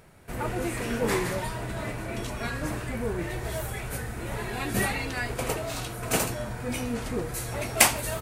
Sounds of the city and suburbs recorded with Olympus DS-40 with Sony ECMDS70P. Inside Mcdonald's for the first and last time in quite a while.
city, field-recording, mcdonalds, restaurant